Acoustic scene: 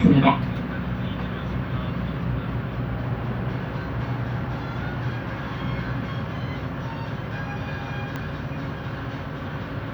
bus